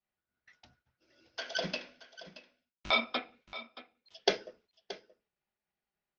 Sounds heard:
cutlery dishes, microwave